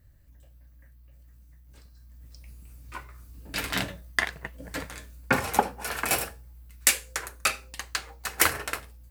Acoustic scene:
kitchen